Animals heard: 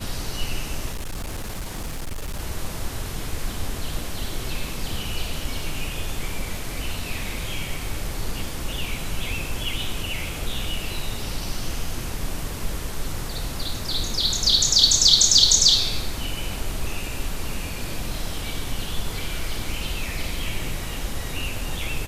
American Robin, Black-throated Blue Warbler, Blue Jay, Ovenbird, Rose-breasted Grosbeak, Scarlet Tanager